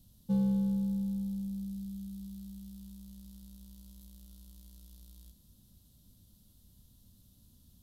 Fm Synth Tone 09
fm, portasound, pss-470, synth, yamaha